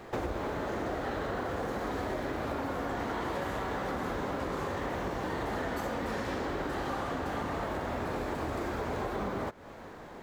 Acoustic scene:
crowded indoor